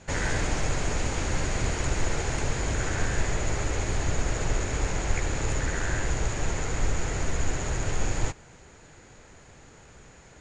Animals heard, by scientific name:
Pithecopus azureus